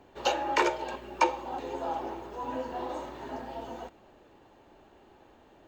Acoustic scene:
cafe